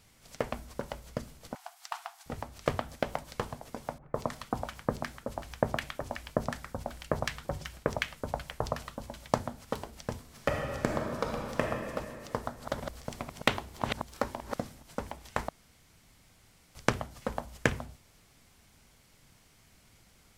ceramic 10c startassneakers run
Running on ceramic tiles: low sneakers. Recorded with a ZOOM H2 in a bathroom of a house, normalized with Audacity.